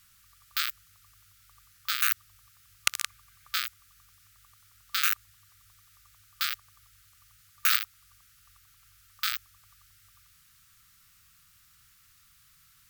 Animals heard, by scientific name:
Poecilimon zimmeri